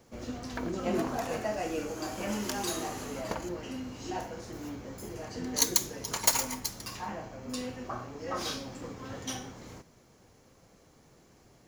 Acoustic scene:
crowded indoor